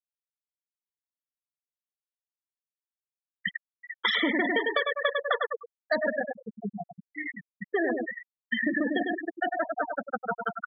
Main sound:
laughter